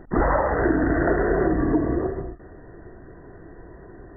Monster roar 8
A monster roaring.
Source material recorded with either a RØDE Nt-2A or AKG D5S.